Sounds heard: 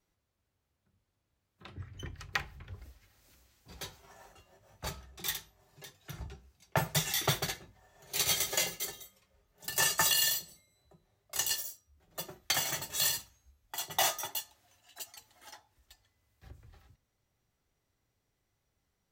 cutlery dishes, wardrobe drawer open close